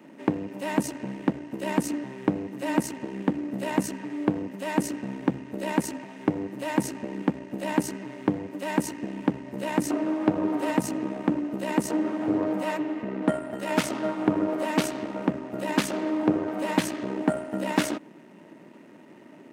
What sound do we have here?
Electronic dance loop 02.
Synths:Ableton live ,Reason,Silenth1.